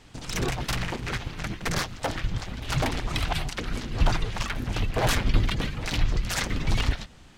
this is another experimental sound attempt to simulate an imaginary sound world heard by microscopic objects (particles) as they get carried away by the intensity of the wind. the sound source used here are edited sections from several field recording sessions, which took place in an underground construction area in the netherlands. the original recording was chopped into short 1sec-10sec fragments, re-arranged and processed with various filters and custom effects. i tried to tune the envelopes of each of the sound fragments and put them together in such way that will hopefully give them the characteristics of the wind and air stream. i also used amplitude and phase inversion techniques for that purpose.
recorded using C1000 condenser mic and Sony MZ-N505 minidisc. additional editing, EQ tunings and stereo panning were done in Peak. effects processing in PD.
air, field-recording, processed, sound-design, wind